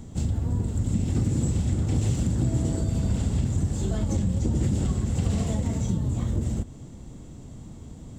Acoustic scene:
bus